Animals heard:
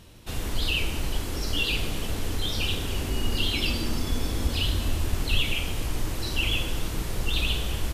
Hermit Thrush, Red-eyed Vireo